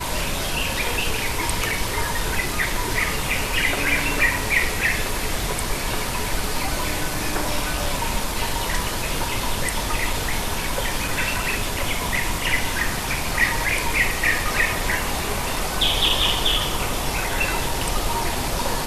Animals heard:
Yellow-whiskered Greenbul